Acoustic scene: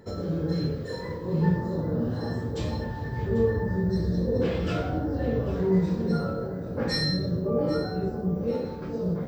crowded indoor